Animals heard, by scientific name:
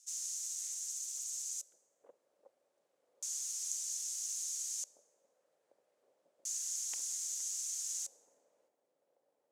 Omocestus bolivari